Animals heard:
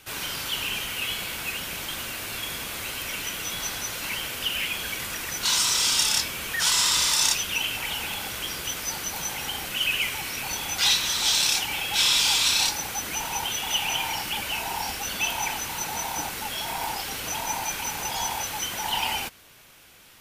Ring-necked Dove